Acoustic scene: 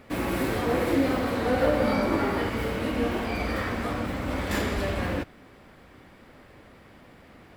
subway station